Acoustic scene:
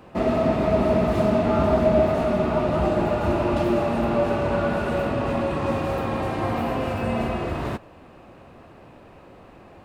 subway station